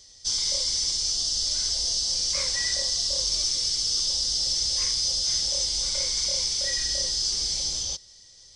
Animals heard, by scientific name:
Boana albopunctata, Boana lundii